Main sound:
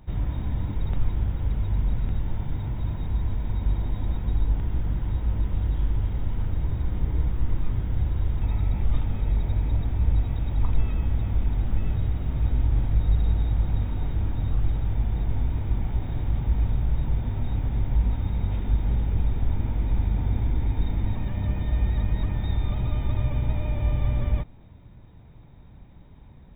mosquito